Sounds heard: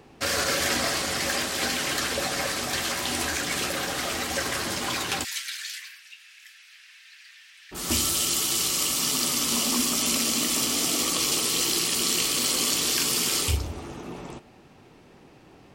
running water, toilet flushing